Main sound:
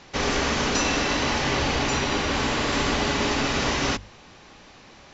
fan